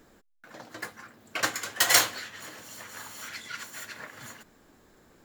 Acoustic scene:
kitchen